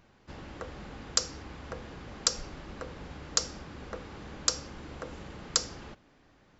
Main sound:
valve